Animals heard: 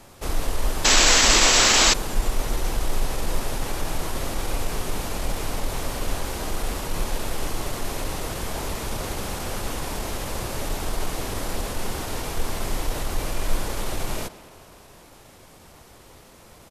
Golden-crowned Kinglet, Red-breasted Nuthatch